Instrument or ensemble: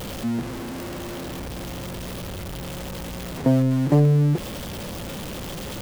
electric guitar